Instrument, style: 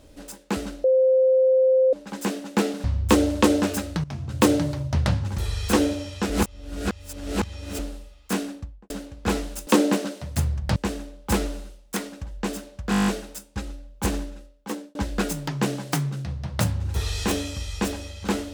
drum kit, neworleans